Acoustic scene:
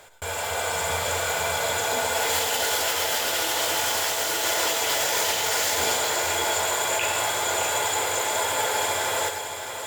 restroom